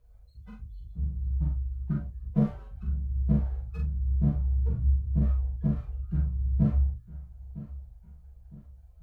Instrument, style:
drum kit, punk